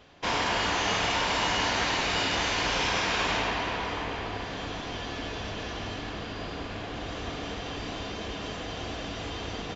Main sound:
fan